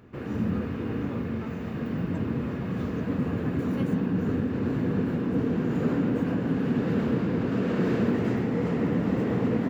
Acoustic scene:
subway